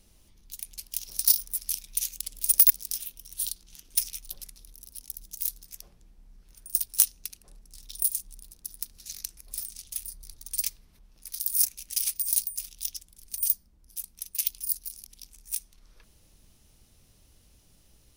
handling quarters
picking up and holding several quarters
change, currency, metallic, handling, pick-up, quarters, metal, coin, quarter, money, cash, coins